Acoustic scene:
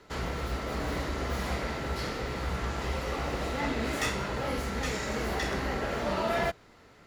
crowded indoor